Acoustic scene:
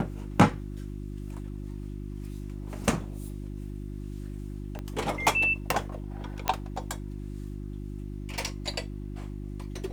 kitchen